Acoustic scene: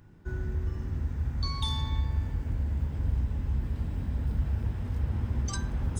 car